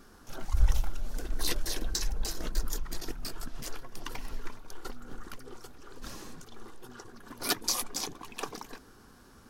A group of Mangaalitsa pigs are slurping whey from a trough near the village of Merești or Homoródalmás (Hungarian name) in Romania. Two men are talking in the background.